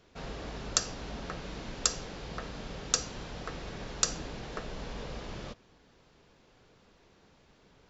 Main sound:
valve